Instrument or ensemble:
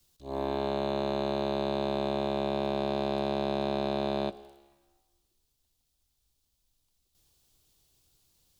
accordion